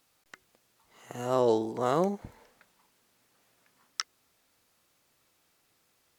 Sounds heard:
speech, human voice